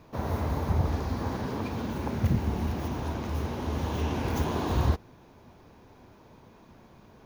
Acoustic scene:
street